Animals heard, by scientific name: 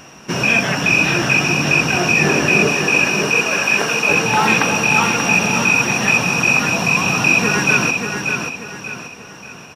Oecanthus fultoni